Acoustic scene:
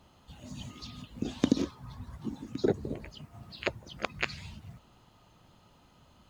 park